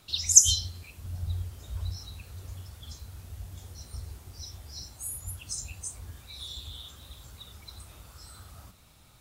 Green Space Small Town 03202020
Various birds sounds recorded at a green space in Ferndale, WA USA. Recorded with my cell phone and processed using Audacity. Everyone was home and the birdsong was undisturbed.
Ambient, Bird, Covid, Field-Recording, Green-Space, Quiet